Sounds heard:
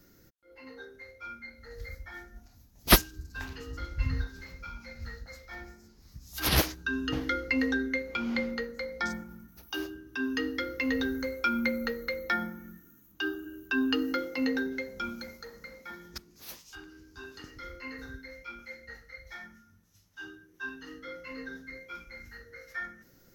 phone ringing